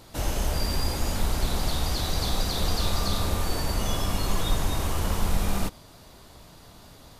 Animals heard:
Black-throated Green Warbler, Hermit Thrush, Ovenbird